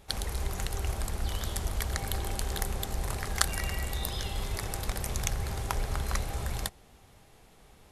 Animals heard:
Blue-headed Vireo, Northern Cardinal, Wood Thrush